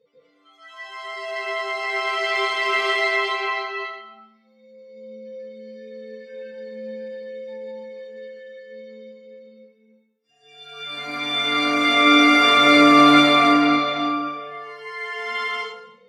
Just a short lonley tune I did in GarageBand,good for a reflective or longing backdrop...